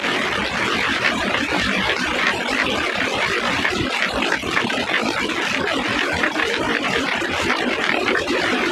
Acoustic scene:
street